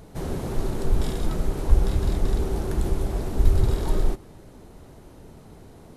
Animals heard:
Canada Goose